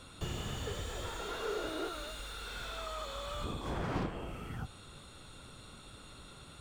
zmb2 dead
This is a my improvisation with microphone
zombie, dead, dead-zombie